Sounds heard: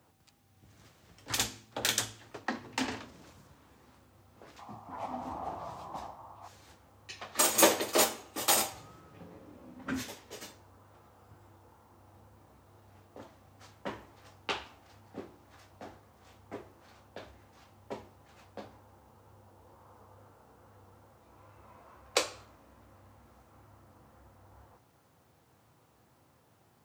cutlery dishes, footsteps, light switch, wardrobe drawer open close, window open close